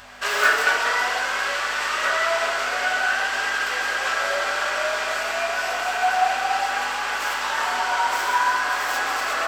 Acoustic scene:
subway